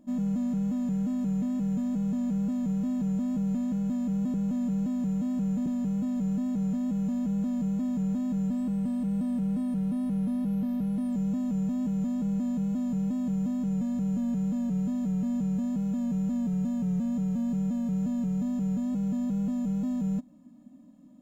used originally as a hyperspace radio connection sound. can be used otherwise